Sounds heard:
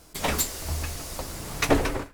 bus, motor vehicle (road), vehicle